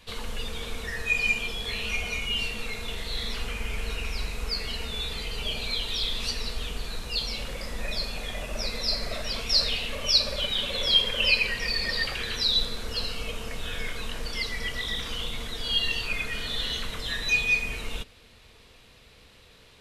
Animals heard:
Apapane